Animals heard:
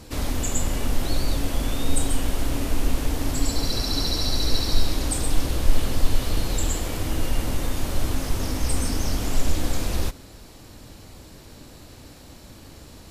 Blackburnian Warbler, Chipping Sparrow, Eastern Wood pewee, Hermit Thrush, Pine Warbler, Unknown